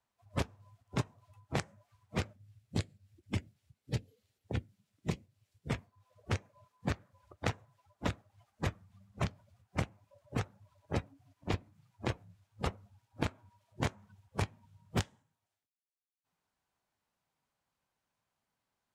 Flapping wings (foley)
It's a foley made with my underwear ;p
wings, flap, foley, flapping